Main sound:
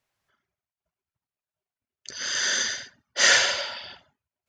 sigh